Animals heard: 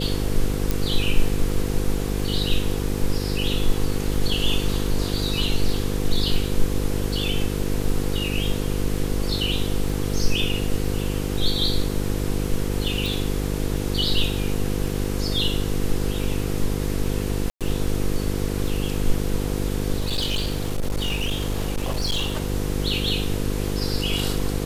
Ovenbird, Red-eyed Vireo